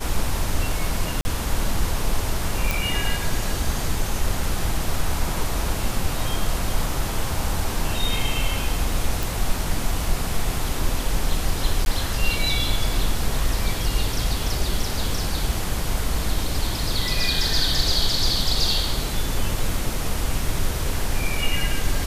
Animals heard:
Ovenbird, Wood Thrush